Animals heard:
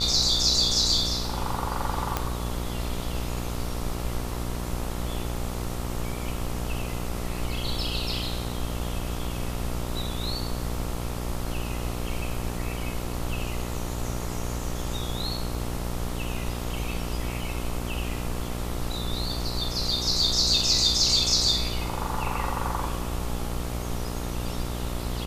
American Robin, Black-and-white Warbler, Brown Creeper, Eastern Wood pewee, Hairy Woodpecker, Mourning Warbler, Ovenbird, Veery